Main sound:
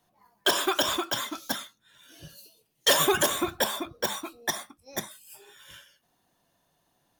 cough